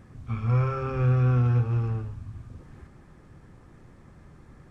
Scream recorded with Dell laptop
666moviescream, creature, goof, monster